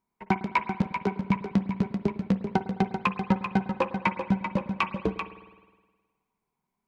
Random fm loop - 120bpm
Random FM loop running at 120 bpm (and playing a G key), produced using one of my own designed patches, made in Sonar X3 using Ichiro Toda's Synth1 VSTi.